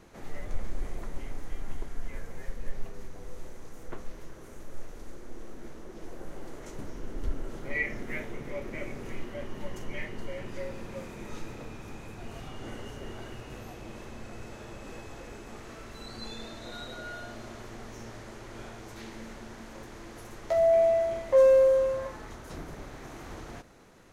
W 4 ST STATION PLATFORM
NYC MTA Subway, waiting on W 4 St. platform, weekday afternoon.
Approaching, idling and departing downtown-bound trains, across track. General ambience. Announcements, "ding dong", track sound.
Uptown A train approaches, stops, move aboard, announcement, "ding dong" of closing doors x2.
Stereo recording. Unprocessed.
NYC, underground, mass-transit, subway-platform, New-York, MTA, subway